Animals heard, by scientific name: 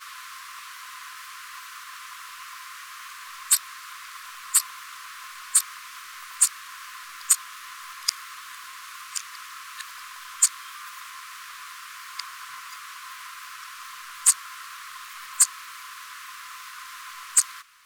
Eupholidoptera megastyla